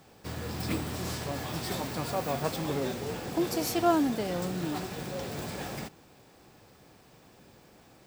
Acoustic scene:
crowded indoor